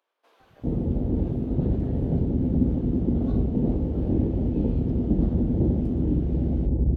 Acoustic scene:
subway